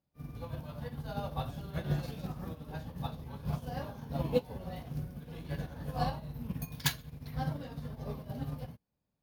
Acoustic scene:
crowded indoor